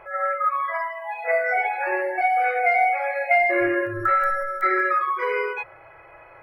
Ice cream truck passing between building. Based on #20795 by djgriffin, but with the following additions: background noise suppressed, overall tone levelled out, EQed (some), make loopable (not perfect as the whole song wasn't present in the original).